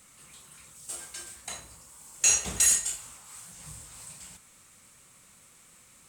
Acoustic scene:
kitchen